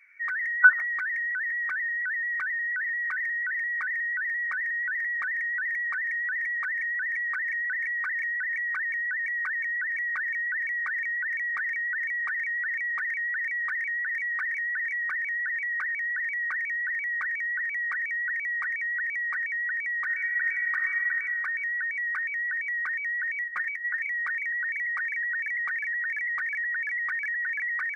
SSTV - Slow-scan television image. Original photo created by me, used MultiScan on Mac OS X via Soundflower to Audacity to convert image to Martin HQ1 SSTV format.